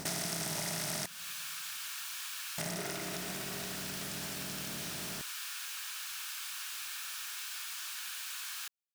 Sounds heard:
sink (filling or washing), water tap and faucet, domestic sounds and home sounds